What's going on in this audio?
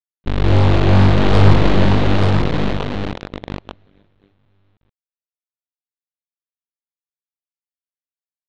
Entirely made with a synth and post-processing fx.